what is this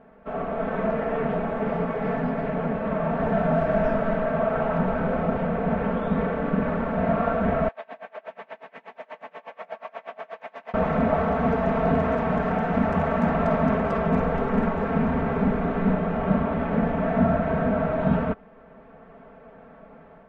Inside the Soccer-Stadium ARENA AUF SCHALKE when FC Schalke 04 met Hannover 96, Bundesliga season 2007/2008
football, emscher, spectators, schalke, stadium, soccer